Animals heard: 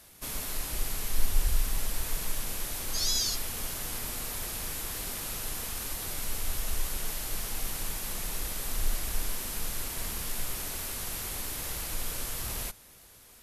Hawaii Amakihi